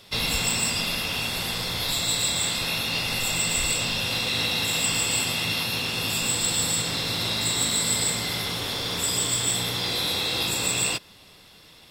Costa Rica 1 Insects
ambiance, costa-rica, field-recording, insects, summer